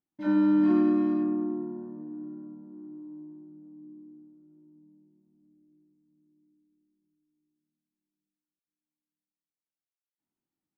pad short 001
Bell-like little pad.
short, melodic, futuristic, bell, pad, sweep